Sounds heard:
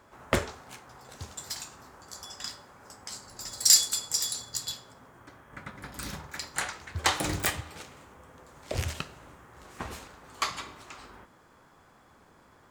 door open close, footsteps, keychain